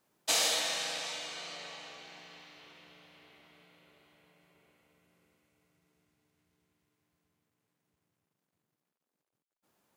Marching Hand Cymbal Pair Volume 21
This sample is part of a multi-velocity pack recording of a pair of marching hand cymbals clashed together.
crash, cymbals, marching, orchestral, percussion, symphonic